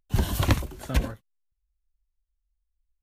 equip-item-handle-cardboard-box
10.24.16: A quick manipulation of an empty cardboard box (formerly a 12 pack of soda) that could be used as an "equip" sound effect.
drum, equip, pack, break, clothes, rip, equip-item, card-board, cardboard, foley